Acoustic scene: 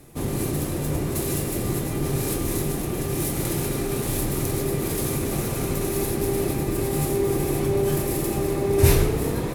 subway station